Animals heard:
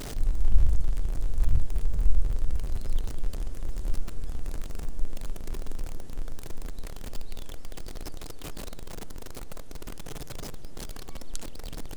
Hawaii Amakihi, Warbling White-eye